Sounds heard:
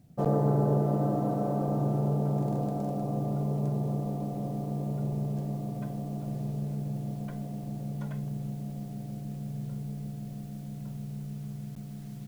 gong, percussion, musical instrument, music